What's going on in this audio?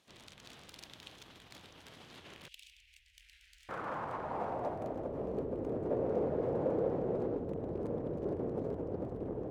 big fire1
fire, flame, flames, fireplace, burn, burning, horror